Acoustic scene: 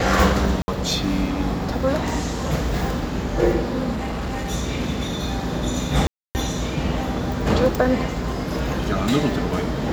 cafe